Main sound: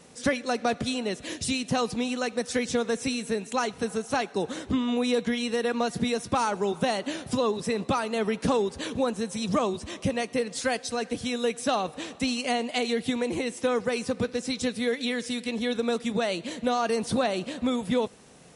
speech